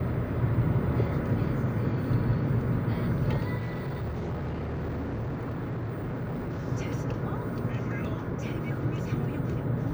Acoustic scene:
car